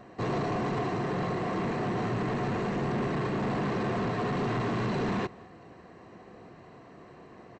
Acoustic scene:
street